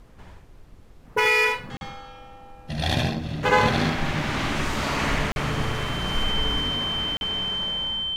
sanic boy
steps, foot, horn, bike, sreech